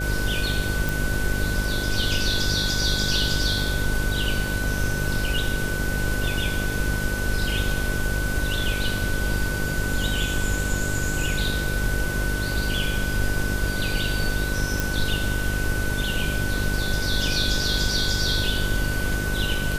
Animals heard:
Black-and-white Warbler, Black-throated Green Warbler, Ovenbird, Red-eyed Vireo